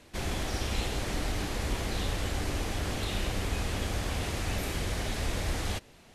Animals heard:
Red-eyed Vireo